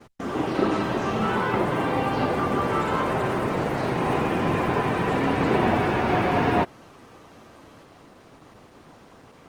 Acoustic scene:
subway station